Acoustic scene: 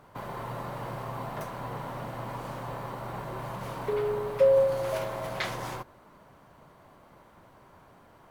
elevator